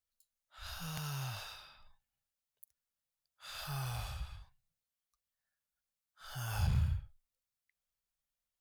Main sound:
sigh